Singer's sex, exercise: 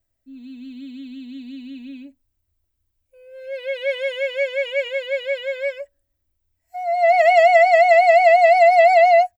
female, long tones